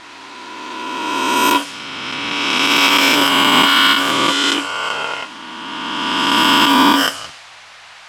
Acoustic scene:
kitchen